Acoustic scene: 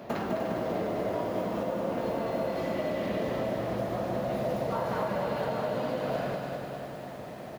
subway station